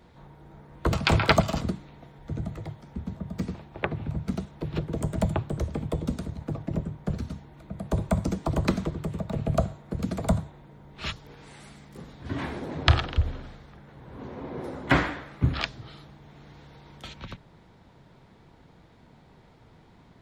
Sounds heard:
keyboard typing, wardrobe drawer open close